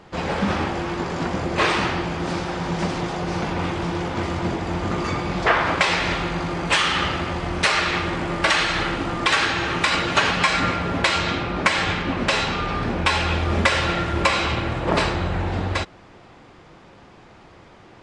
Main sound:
hammer